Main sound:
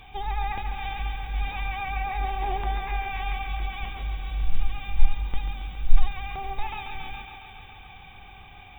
mosquito